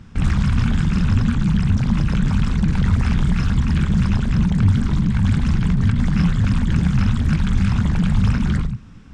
Liquid, Mud, Organic, viscous,Squishy, gloopy, low frecuency.
Channel: Stereo